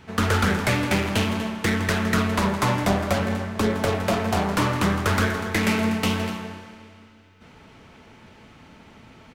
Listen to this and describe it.
sydance4 123bpm
background, beat, broadcast, chord, club, dance, dancing, disco, dj, drop, instrumental, interlude, intro, jingle, loop, mix, move, music, part, pattern, pbm, podcast, radio, sample, sound, stabs, stereo, techno, trailer, trance